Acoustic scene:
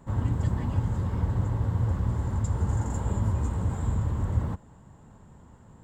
car